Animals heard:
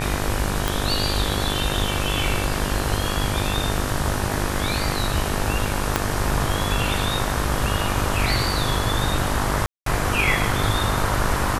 Eastern Wood-Pewee, Great Crested Flycatcher, Veery